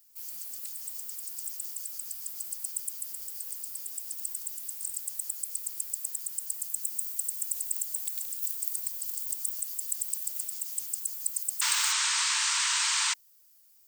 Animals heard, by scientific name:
Decticus albifrons